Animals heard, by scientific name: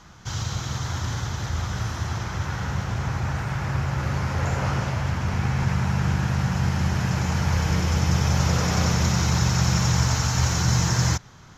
Neotibicen tibicen